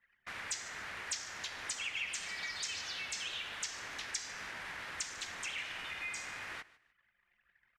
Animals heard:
Chestnut-sided Warbler, Eastern Chipmunk, Hermit Thrush, Red-eyed Vireo